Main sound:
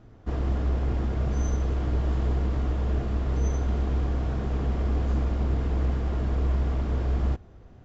fan